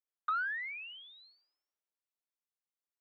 EH CRASH DRUM77
electro harmonix crash drum
crash, drum, electro, harmonix